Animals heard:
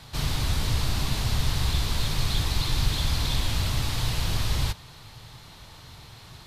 Ovenbird